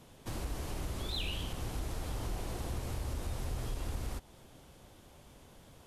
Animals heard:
Yellow-throated Vireo